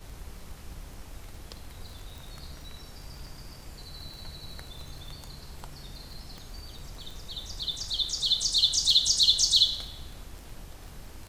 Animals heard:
Ovenbird, Winter Wren